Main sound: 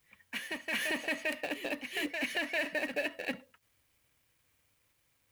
laughter